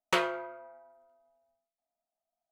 Timbales High Rimshot (Macho)
One shot sample of my LP Matador Timbales.
Rimshot on the high drum (macho)